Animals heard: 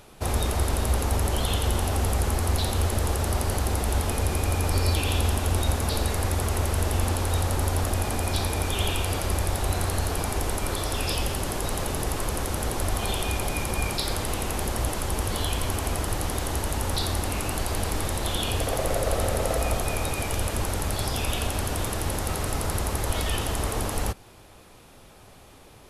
Pileated Woodpecker, Red-eyed Vireo, Scarlet Tanager, Tufted Titmouse